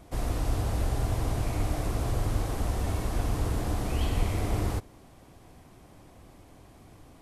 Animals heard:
Great Crested Flycatcher